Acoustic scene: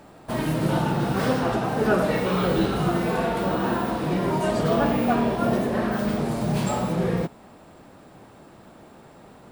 crowded indoor